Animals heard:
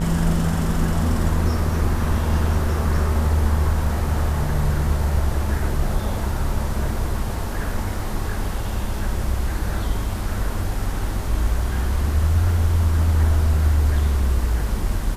Blue-headed Vireo, Red Squirrel, Red-winged Blackbird